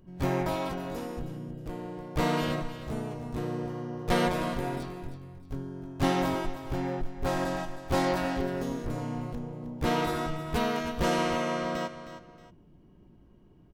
Samples of a (de)tuned guitar project.
chord, loop